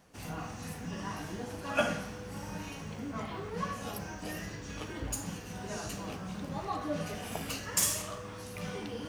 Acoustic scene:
restaurant